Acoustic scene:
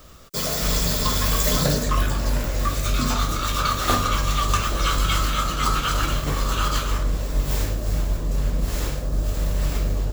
restroom